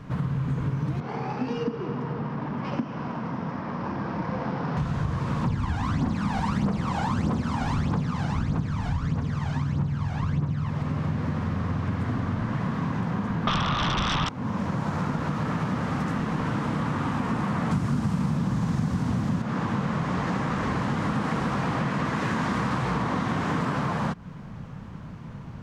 Recorded traffic under a bridge with water dripping around me and a homeless man making noise. Recorded to Tascam HDP2